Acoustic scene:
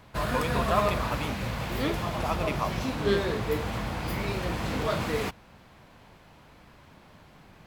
restaurant